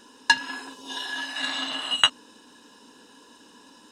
recordings from my garage.